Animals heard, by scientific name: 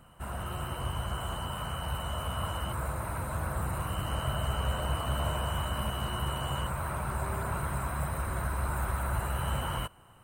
Oecanthus niveus